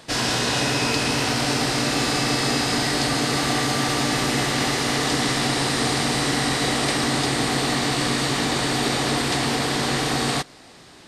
2 of 2 variations of recording a slurpy machine in action with my trusty DS-40 in a convenience store.
field-recording, interior, machine, store